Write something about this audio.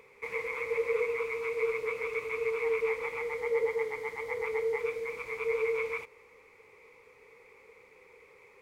Swamp at night ambiance (pond) in Southern Bohemia (Czech Republic, Europe, Nezarka)
Croaking frogs at spring night
Captured by Zoom H6 (M-S)
Bohemia, croak, croaking, field-recording, frog, frogs, nature, night, pond, swamp